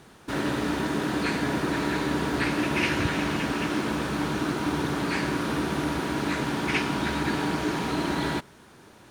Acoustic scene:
park